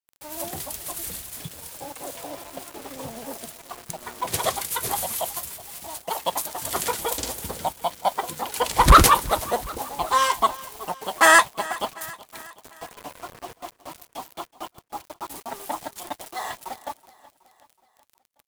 Chickens in the coop, morning
Entering a chicken coop at 6:30 in the morning. The chickens are just waking up and getting ready to be let outside. They cluck and coo and flutter around. A cockerel crows. The recording begins with the sound of the door opening and footsteps in the straw.